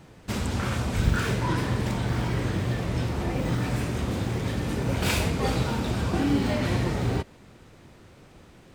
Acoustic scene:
crowded indoor